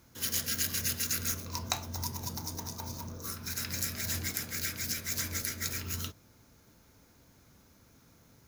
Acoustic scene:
restroom